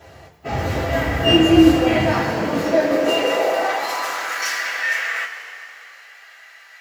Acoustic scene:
subway station